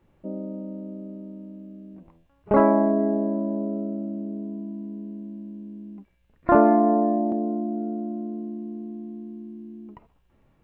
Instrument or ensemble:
electric guitar